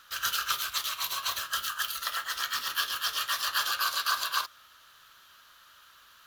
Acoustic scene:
restroom